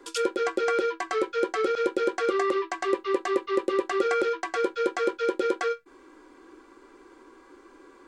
Pan flute and bongos festive melody.
bongos, festive, flute, melody, Pan